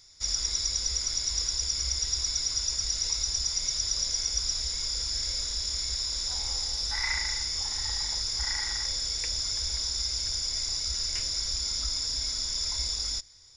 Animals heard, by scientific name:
Boana albopunctata